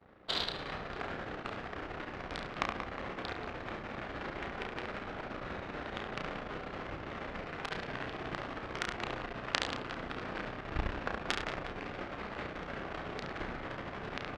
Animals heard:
Ovenbird